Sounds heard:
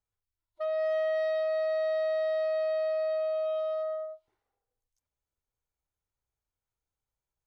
wind instrument and woodwind instrument, musical instrument, music